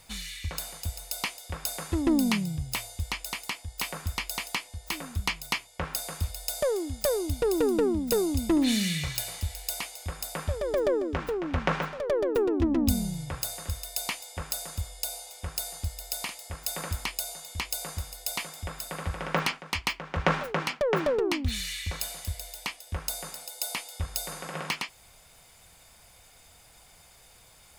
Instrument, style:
drum kit, latin